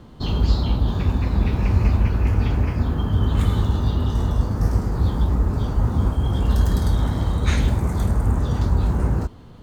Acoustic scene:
park